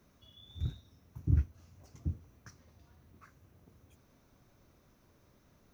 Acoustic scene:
park